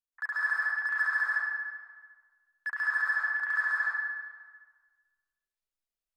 Phone Ringing Sound
cell phone ringing its a sound effect so you can use it in your production
calling, cell, mobile, phone, ring, telephone